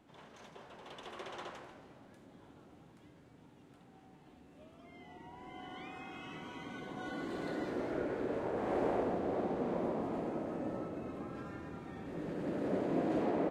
The sounds of a big steel roller coaster.